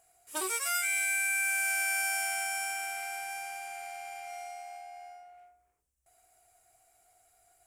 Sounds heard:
harmonica, musical instrument, music